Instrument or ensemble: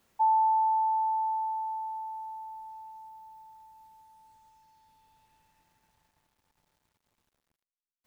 vibraphone